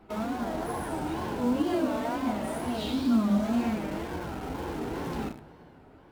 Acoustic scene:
subway station